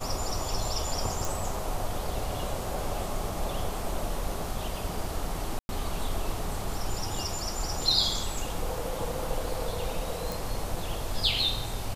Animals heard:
Blackburnian Warbler, Blue-headed Vireo, Eastern Wood pewee, Red-eyed Vireo